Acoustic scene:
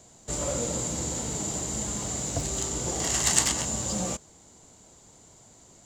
cafe